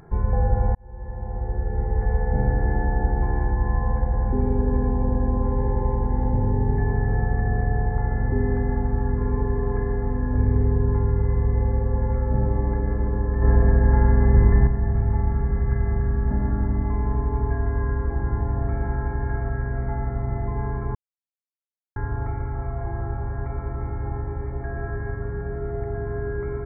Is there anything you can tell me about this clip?
The Ghoulsomes
This is another spoopy long background music type thing I've thrown together with pitch shift and time stretch and echo. This one is a bit long to sit through and feels to me like it often needs more space in it, but I have no idea what I'm doing so I'm stuck with what I've got. For background creepy mood stuff there are definitely some good 30ish second stretches in there that are different enough from each other to suit somebody somewhere though, I'm sure.